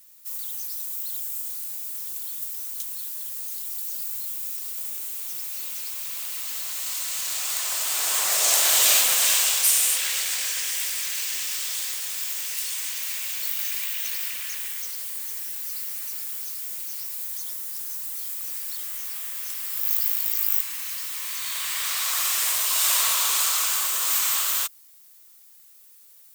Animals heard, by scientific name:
Metaplastes ornatus